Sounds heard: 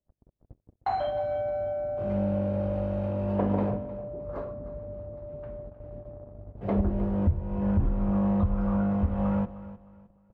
bell ringing, coffee machine